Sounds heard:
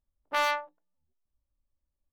brass instrument, musical instrument, music